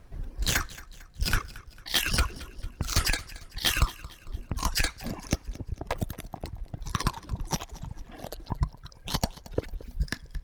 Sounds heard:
chewing and mastication